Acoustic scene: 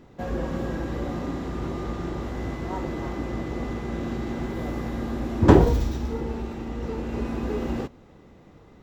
subway